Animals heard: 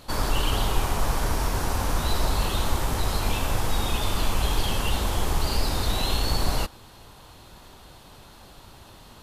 Black-capped Chickadee, Eastern Phoebe, Eastern Wood pewee, Red-eyed Vireo